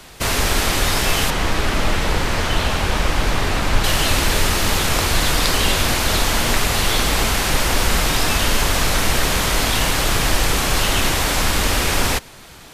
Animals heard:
Red-eyed Vireo